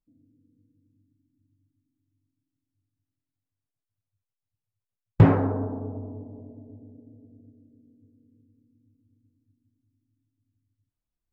timpano, 71 cm diameter, tuned approximately to G.
played with a yarn mallet, about 1/4 of the distance from the center to the edge of the drum head (nearer the center).